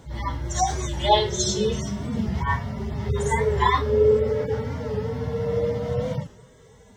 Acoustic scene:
bus